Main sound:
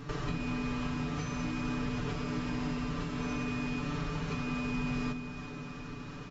slide rail